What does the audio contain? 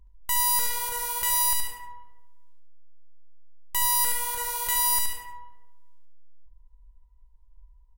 Heart Monitor Beep Loop
Heart Rate Monitor Beep Loop. I created this 10-minute sound based on a hospital Heart Rate Monitor machine, for people who find this sound relaxing. In my studio, using a KORG X-50 Synthesiser I have matched the frequency of the tones and the timing and texture of the sound as closely as I could to a real heart rate monitor machine. Use headphones and immerse into a tranquil state of consciousness as your brain entrains with this sound. Helps to lower heart rate and blood pressure, promotes a relaxed state.
Beat, Calming, Relaxing